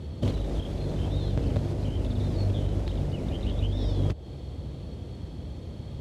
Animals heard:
Eurasian Skylark, Hawaii Amakihi